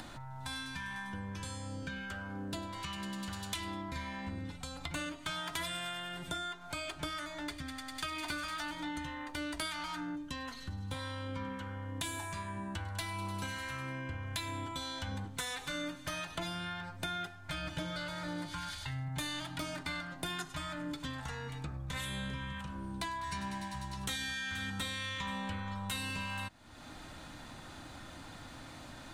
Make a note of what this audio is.
acoustic guitar with fab filter in ableton live
this is the same acoustic guitar but processed in ableton and with fab filter saturn